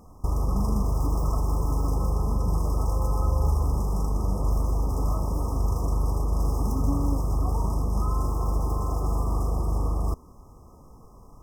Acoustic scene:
bus